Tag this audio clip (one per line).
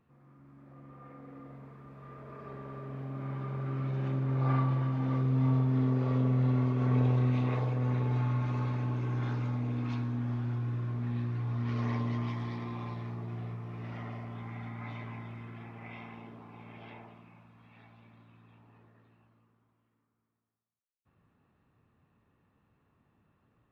aviation
aeroplane
plane